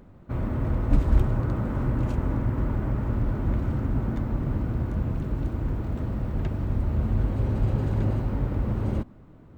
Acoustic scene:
car